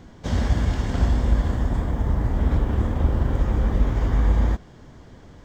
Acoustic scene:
residential area